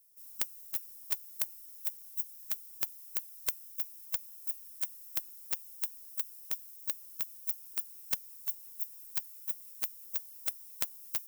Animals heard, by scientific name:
Yersinella raymondii